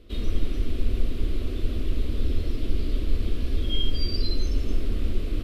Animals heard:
Hermit Thrush, Yellow-rumped Warbler